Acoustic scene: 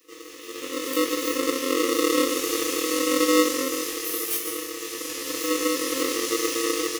street